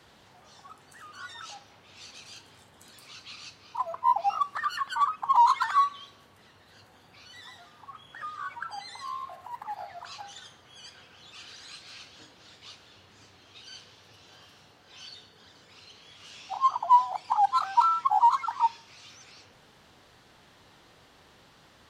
Magpies are intelligent birds, quickly training humans to feed them. Against a backdrop of parrots and noisy-miners (0:52 for a clear example), a couple of magpies on my front lawn are eating cheese scraps I threw out. One turns to face me (about 1 meter away) and starts carolling, later when the cheese runs out he gets a bit grumpy (1:30) and starts to squak. The light grunting you can hear is also a magpie sound (three magpies are eating most of the time), they are communicating amongst themselves. Toward the end (1:18 + 1:34 one magpie flys away then another).